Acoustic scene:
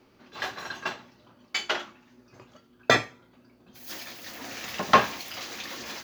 kitchen